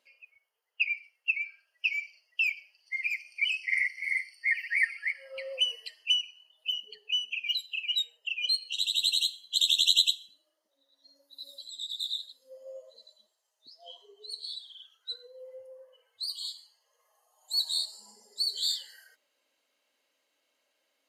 A clean recording of a single bird with a delightful song chirping. An occasional other bird or two joins in. Also a morning dove can be heard softly once or twice.